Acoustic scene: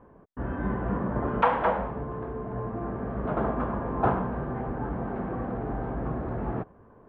cafe